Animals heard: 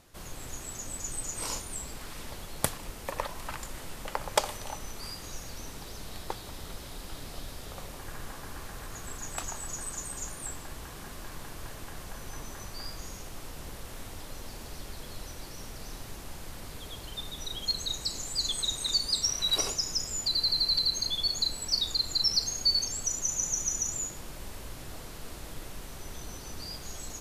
Black-throated Green Warbler, Blackburnian Warbler, Canada Warbler, Magnolia Warbler, Ovenbird, Winter Wren, Yellow-bellied Sapsucker